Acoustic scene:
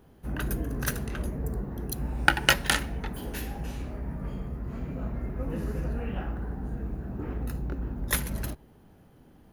restaurant